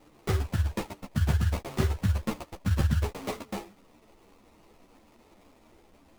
Food Beats 1
Roland MC-303 drumkit.
beats, drumloop, drums, hip-hop, loop, old-school